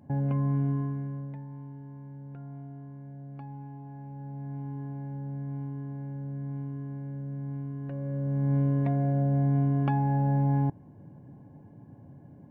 a drone and guitar harmonics on top